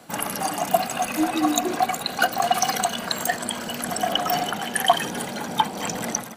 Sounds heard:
fill (with liquid), trickle and dribble, liquid, pour